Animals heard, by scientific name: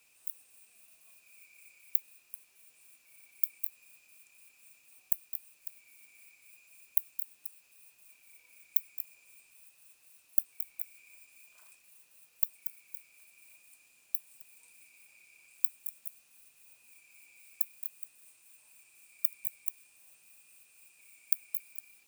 Leptophyes laticauda